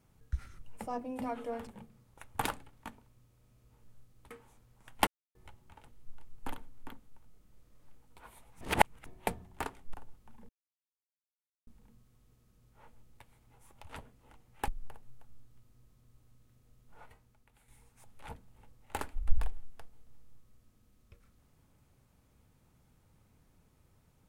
closing-door thump shut